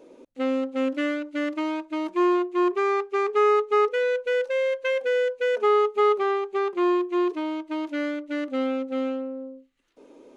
Sax Alto - C minor
Part of the Good-sounds dataset of monophonic instrumental sounds.
instrument::sax_alto
note::C
good-sounds-id::6656
mode::natural minor
scale, good-sounds, neumann-U87, sax, alto, Cminor